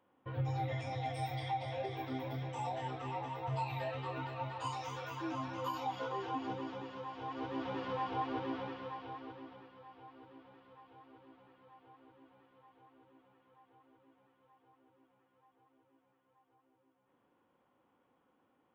A short drone from a synthesizer.
Drone, Noise, Electronic